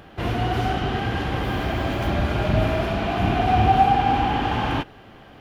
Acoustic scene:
subway station